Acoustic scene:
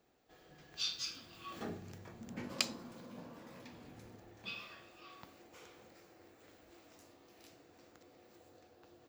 elevator